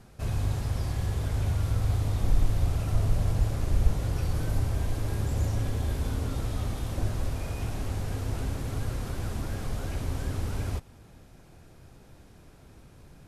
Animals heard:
unidentified bird